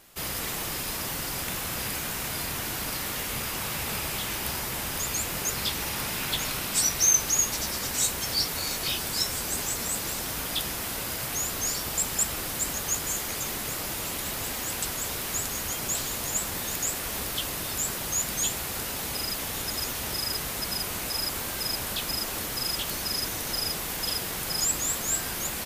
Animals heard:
African Gray Flycatcher, Red-cheeked Cordonbleu